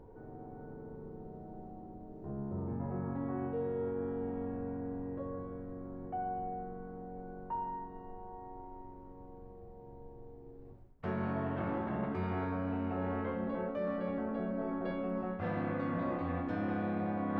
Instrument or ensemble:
solo piano